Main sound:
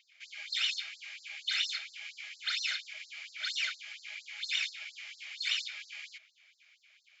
slide rail